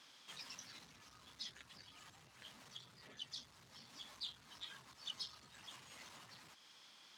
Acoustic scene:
park